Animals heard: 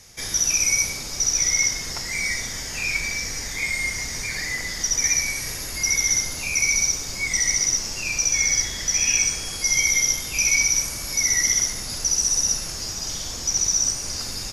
Amazonian Barred-Woodcreeper, Amazonian Grosbeak, Cinnamon-throated Woodcreeper, Long-winged Antwren, White-necked Thrush